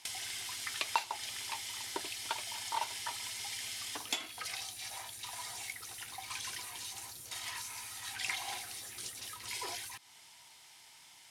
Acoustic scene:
kitchen